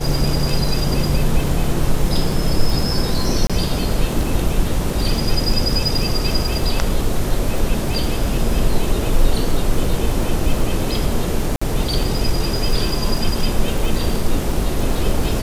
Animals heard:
Black-throated Green Warbler, Dark-eyed Junco, Hairy Woodpecker, Red-breasted Nuthatch, Yellow-rumped Warbler